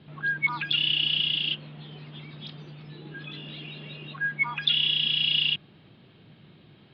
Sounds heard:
bird, wild animals, animal